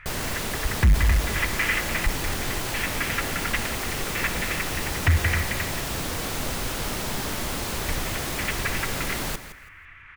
Glitch Drum loop 7a - 8 bars 85 bpm
Loop without tail so you can loop it and cut as much as you want.